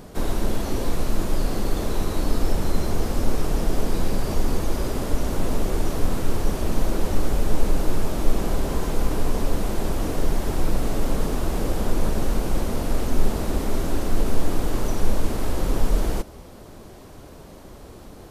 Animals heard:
Winter Wren